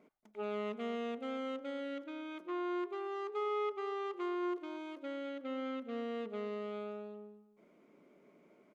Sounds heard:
wind instrument and woodwind instrument, musical instrument, music